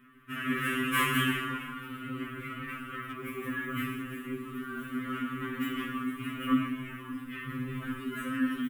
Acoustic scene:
crowded indoor